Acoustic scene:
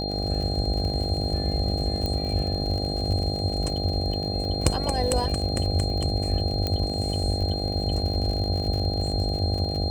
car